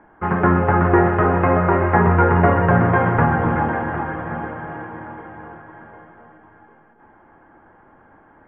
DL - 120 BPM TV waiting loop
Music fill for short waiting period in TV. For example few seconds before news starts.